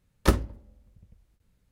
closing washing machine 07
The sound of closing the door from a washing machine.